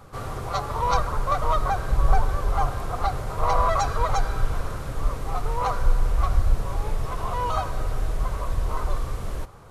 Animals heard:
Canada Goose